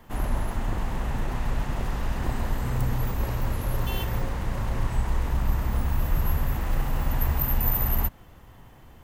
0110 Traffic passing by
Traffic passing by and in the background
20120118
traffic, field-recording